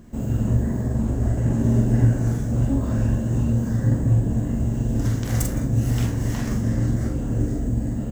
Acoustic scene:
elevator